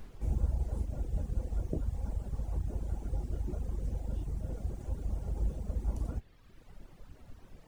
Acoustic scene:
bus